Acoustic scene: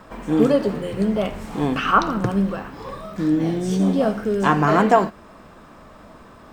crowded indoor